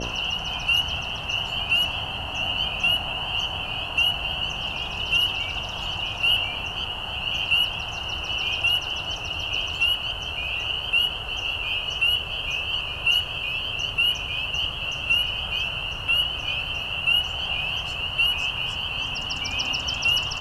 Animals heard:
American Robin, Swamp Sparrow, unidentified bird